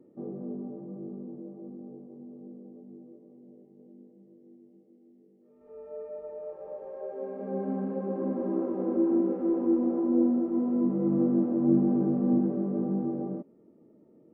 ESCURSIONI MODULARI-SEQPATCH 01a
Modular sequence patch with a Modular Synthesizer System
Mainly Doepfer / Buchla / Dreadbox / DIY modules